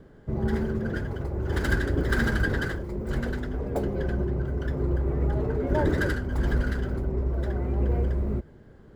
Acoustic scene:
bus